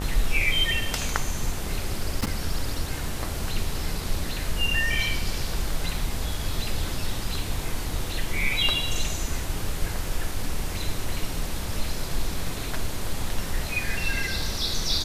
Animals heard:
American Robin, Hermit Thrush, Ovenbird, Pine Warbler, Wood Thrush